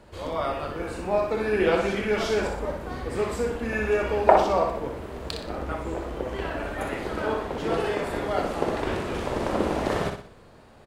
hippodrome.race #3 finish
Finish of the race #3.
Recorded 2012-09-29 12:30 pm.
announcer, racetrack, broadcaster, voice, speech, Omsk, hippodrome, 2012, horse, race, bell, russian-speech, speaker, russian, Russia